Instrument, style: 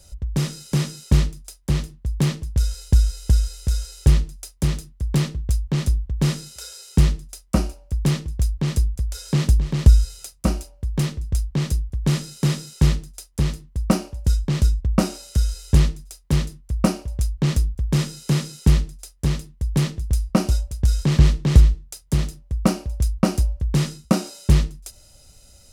drum kit, neworleans